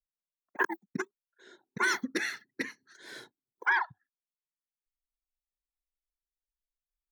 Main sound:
cough